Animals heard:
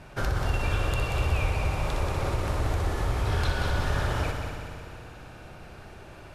American Crow, Baltimore Oriole